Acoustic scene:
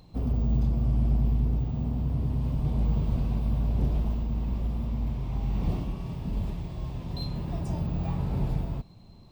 bus